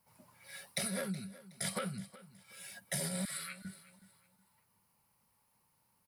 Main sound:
throat clearing